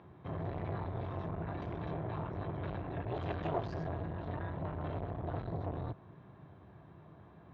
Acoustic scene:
car